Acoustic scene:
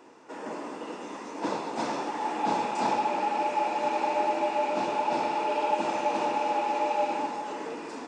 subway station